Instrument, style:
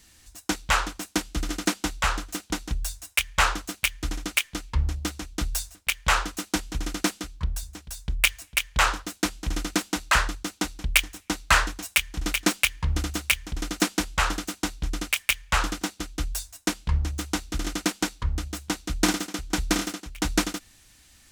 drum kit, latin